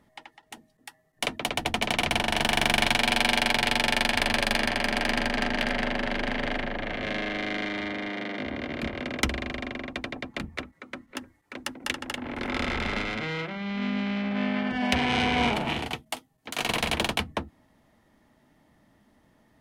Creaky door
I noticed one night my broken metallic glass screen door was making quite a ruckus in the wind. I grabbed my Zoom H1 and a roll of duct tape and taped it to the interior portion of the door. Plenty of good stuff to pull from here, IMO. Hope you can get some use out of this one. Enjoy.
creaky, creepy, door